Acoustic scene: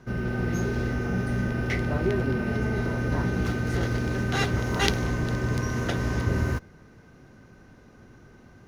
subway